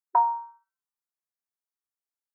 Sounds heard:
snare drum, drum, percussion, musical instrument, music